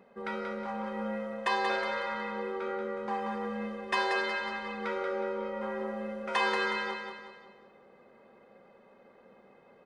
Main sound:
bell